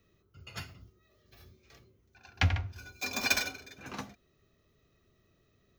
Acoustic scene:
kitchen